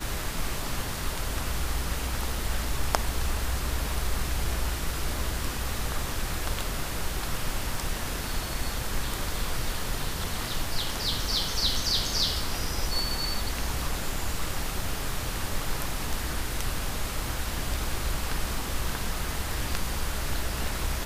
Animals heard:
Black-throated Green Warbler, Ovenbird